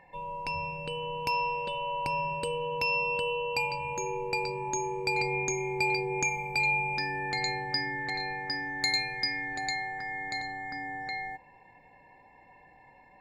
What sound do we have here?
shanti-windchimes
I was wondering how the zoom H2 will record wind-chimes (one of the most beautiful I know) called - "shanti". One day - actually it was the middle of night - I had enough time to check it. The sound is unprocessed, on the beginning has some background interference, but it is long enough to use it.